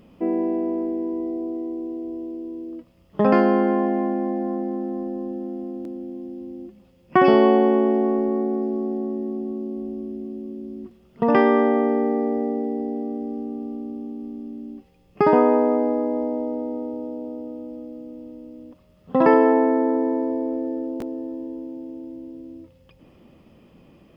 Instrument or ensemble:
electric guitar